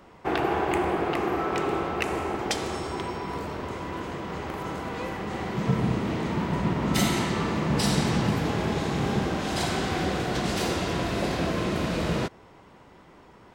subway chelas
subway arrives at Chelas Station in Lisbon Portugal
chelas, subway, underground, lisboa